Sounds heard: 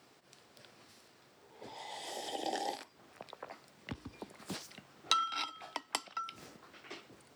cutlery dishes